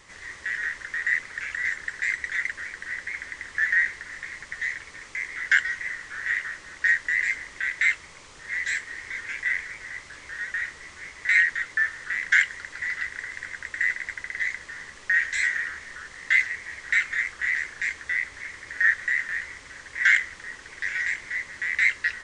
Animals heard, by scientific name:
Boana bischoffi